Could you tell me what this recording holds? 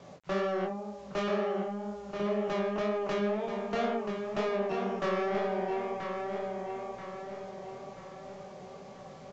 Sarod w/no processing. intro riff.